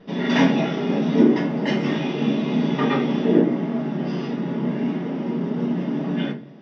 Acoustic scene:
subway